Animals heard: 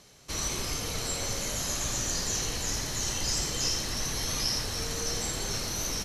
Cinnamon-throated Woodcreeper, Undulated Tinamou, unidentified bird